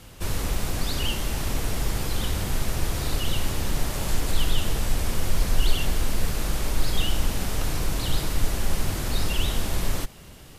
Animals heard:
Red-eyed Vireo